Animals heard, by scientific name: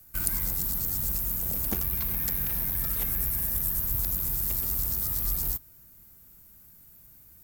Roeseliana roeselii